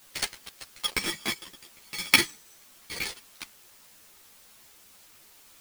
Keys Jingling 1 5
Design, Door, Foley, Jingle, Jingling, Key, Keys, Lock, Rattle, Real, Recording, Sound